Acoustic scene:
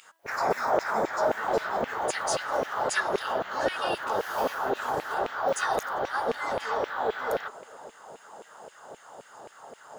car